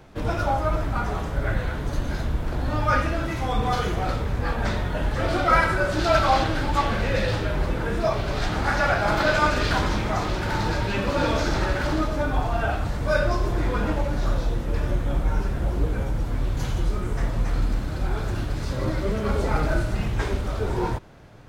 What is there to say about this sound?
mah jong parlor outside
This is another recording from suburban Shanghai, a mahjong parlor at night. Recorded from across the street, one can make out the sounds of players clacking tiles, chatting, a radio tuning in and out and also a motorbike pulling up.